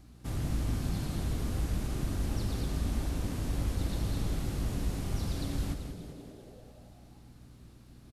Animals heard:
American Goldfinch